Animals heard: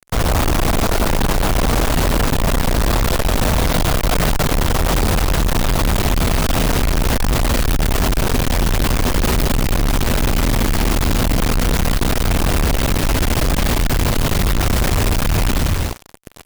Ovenbird